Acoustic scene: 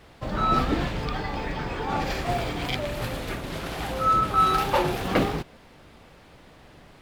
crowded indoor